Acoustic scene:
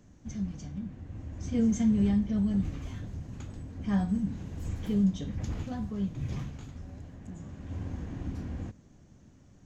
bus